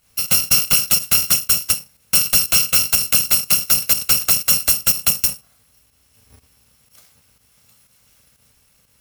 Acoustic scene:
kitchen